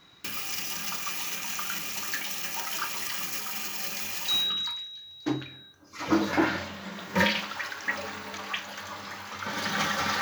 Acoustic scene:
restroom